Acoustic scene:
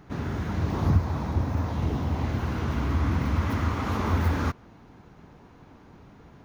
street